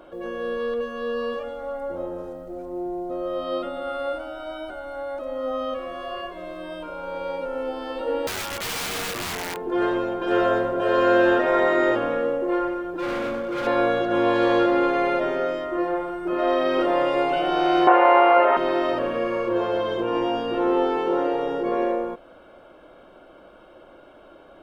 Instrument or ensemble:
wind octet